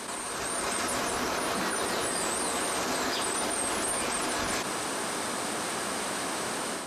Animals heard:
Bananaquit, Silver-beaked Tanager